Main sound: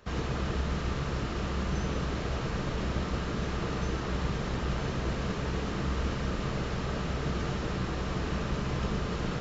fan